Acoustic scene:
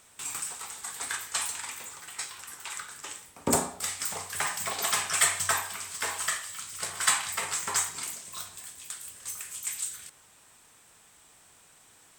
restroom